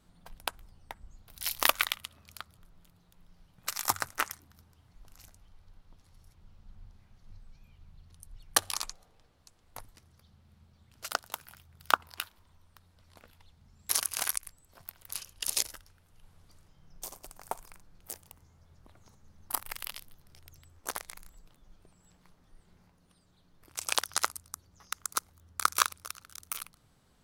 cracking walnuts underfoot
Stepping on walnuts. Tascam dr100 mkiii.
crack, cracking, crunch, crunchy, stepping, walnuts